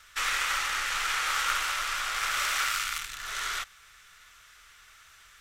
Pau De Chuva 03
A traditional instrument/effect made by different cultures native to Brazil.
Piece of tree branch measuring one meter and approximately 8 centimeters in diameter, carved by termites.
They create small tunnels that are filled with gravel, grain or seeds.
Effect, pau-de-chuva, percussion, rain, rain-stick